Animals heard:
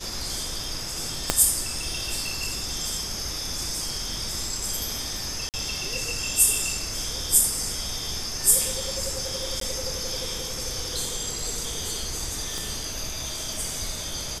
Amazonian Motmot, Cinereous Tinamou, Paradise Tanager